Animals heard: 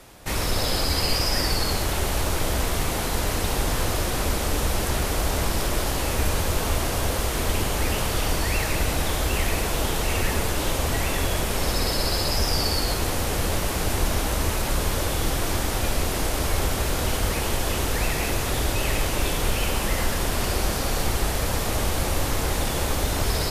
Black-headed Grosbeak, Orange-crowned Warbler